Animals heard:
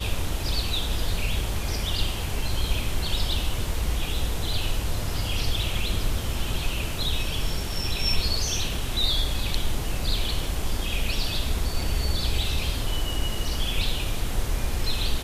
Black-throated Green Warbler, Red-eyed Vireo, Song Sparrow